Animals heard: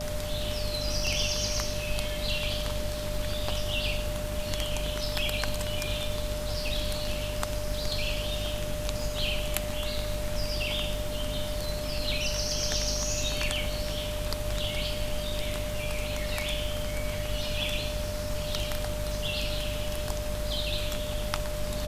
Black-throated Blue Warbler, Red-eyed Vireo, Wood Thrush